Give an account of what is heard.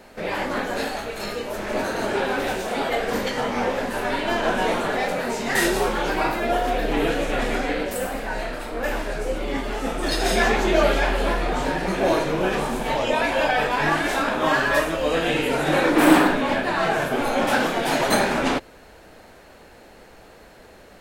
cafe ambience barcelona
This recording is done with the roalnd R-26 on a trip to barcelona chirstmas 2013.